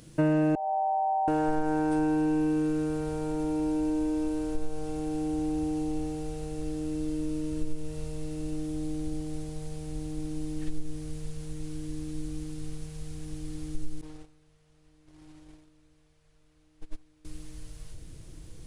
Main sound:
piano